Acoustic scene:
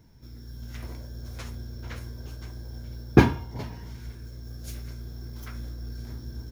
kitchen